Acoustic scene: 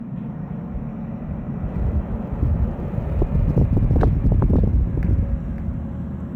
residential area